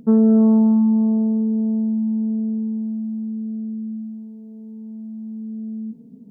A 1-shot sample taken of a finger-plucked Gretsch Electromatic 30.3" (77 cm) scale length bass guitar, recorded direct-to-disk.
Notes for samples in this pack:
The note performances are from various fret positions across the playing range of the instrument. Each position has 8 velocity layers per note.
Naming conventions for note samples is as follows:
BsGr([fret position]f,[string number]s[MIDI note number])~v[velocity number 1-8]
Fret positions with the designation [N#] indicate "negative fret", which are samples of the low E string detuned down in relation to their open standard-tuned (unfretted) note.
The note performance samples contain a crossfade-looped region at the end of each file. Just enable looping, set the sample player's sustain parameter to 0% and use the decay parameter to fade the sample out as needed. Loop regions begin at sample 200,000 and end at sample 299,999.
1-shot, bass, multisample, velocity